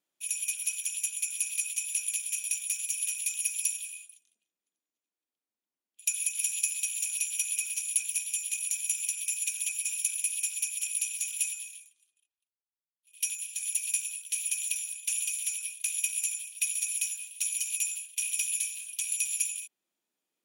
Jingle Bells
Sound of Christmas bells
bells, Christmas, cold, freeze, frost, holiday, ice, ringing, Santa, snow, winter, year